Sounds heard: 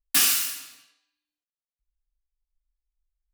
hi-hat, cymbal, percussion, musical instrument, music